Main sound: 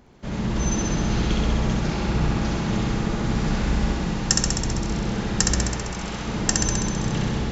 valve